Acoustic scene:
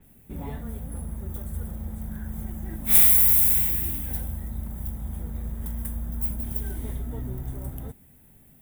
bus